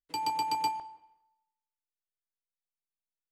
Winner Bell Game Show
Game Show Bell. You're a winner!
bell, game-show, winner, winner-bell